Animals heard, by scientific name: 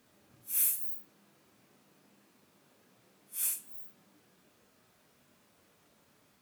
Isophya modestior